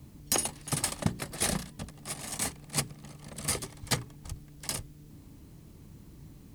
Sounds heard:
cutlery and silverware, domestic sounds and home sounds